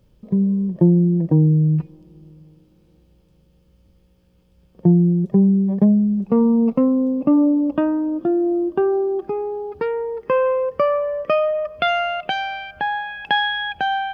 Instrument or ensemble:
electric guitar